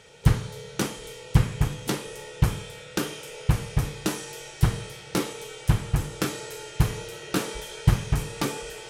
This is a drum pattern played by me for a song. It's a full mix of three microphones - one behind the kit, along with snare and kick drum mics.